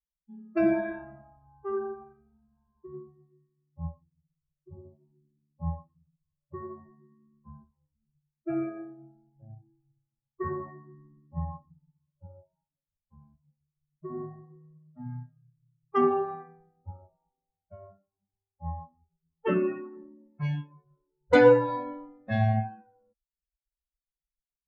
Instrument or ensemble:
solo piano